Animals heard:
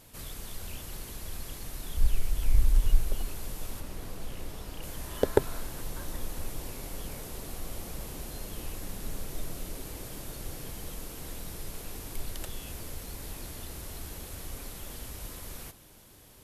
Erckel's Francolin, Eurasian Skylark